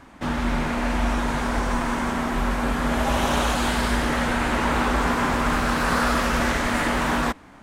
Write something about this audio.
SoundScape0720night
This sound is recorded at the road of Fukuoka in Japan. The sound of the car, motorcycle, bicycle and so on are included.
car, bicycle, field-recording, road, motorcycle